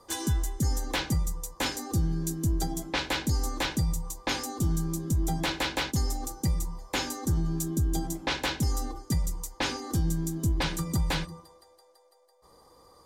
Hip Hop beat & sound DEMO
interlude, loop, disco, podcast, jingle, intro, dance, radio, move, drop, beat, pbm